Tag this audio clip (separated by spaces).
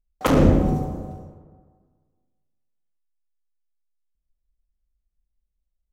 hydraulic machine machinery mech pneumatic robot